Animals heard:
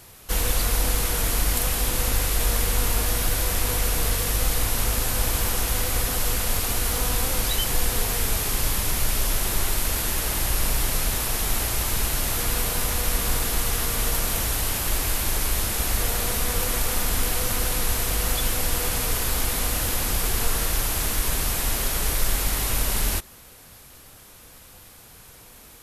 House Finch